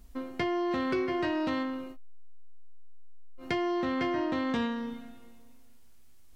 Jazz Piano Run
music, piano, jazz